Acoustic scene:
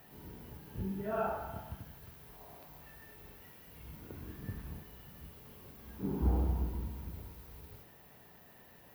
elevator